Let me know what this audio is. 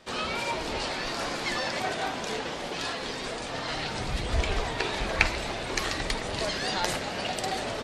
newjersey OC musicpier mono
Monophonic sound out front of the music pier on the boardwalk in Ocean City recorded with DS-40 and edited and Wavoaur.